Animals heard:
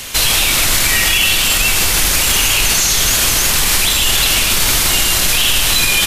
Black-and-white Warbler, Brown Creeper, Eastern Wood pewee, Red-eyed Vireo, Wood Thrush